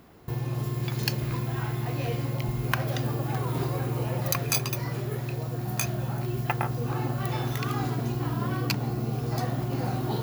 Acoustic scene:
restaurant